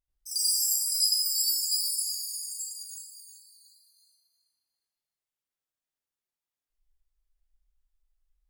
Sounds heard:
chime, bell